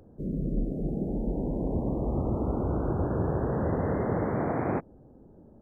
I took an image that represents me, and ran it through the VirtualANS. It sounds like some kind of loading sound that becomes sparkly-sounding and retro.